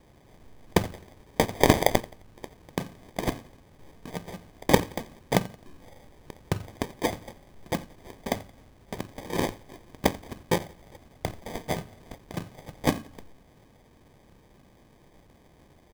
Shuffling on concrete: sport shoes. Recorded with a ZOOM H2 in a basement of a house, normalized with Audacity.